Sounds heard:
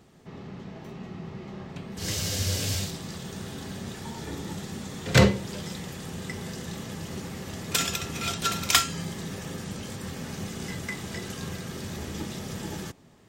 cutlery dishes, running water